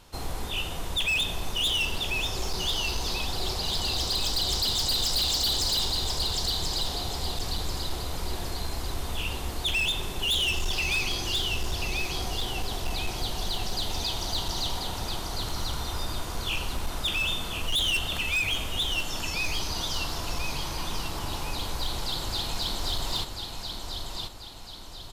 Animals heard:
Black-capped Chickadee, Black-throated Green Warbler, Chestnut-sided Warbler, Ovenbird, Scarlet Tanager